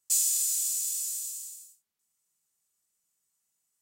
OHH RD-6
Samples from my Behringer RD-6 SR analog drum machine, which is a clone of the legendary ROLAND TR-606. BD, SD, CLAP, CHH, OHH, CYMBAL, LT, HT.
Recorded with a Behringer UMC 404 HD.